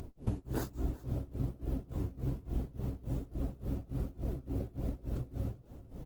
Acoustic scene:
car